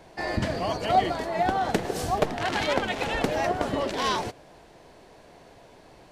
New Year's eve 2010 in Kreuzberg, Berlin. Fireworks flying about, exploding in trees making the snow drop on top of the Zoom H2. Very lively, lots of young people bringing crackers and champagne and having a good time in the freezing cold.